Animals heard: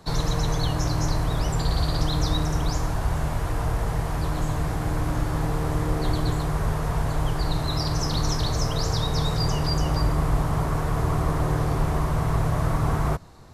American Goldfinch